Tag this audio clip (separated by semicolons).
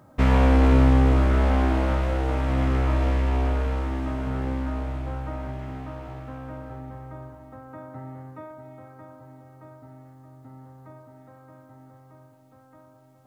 Dark; Epic; Film; Film-Score; Movie-Score; Orchestral; Strings